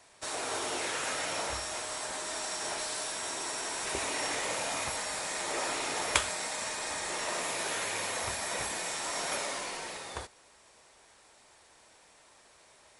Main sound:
vacuum cleaner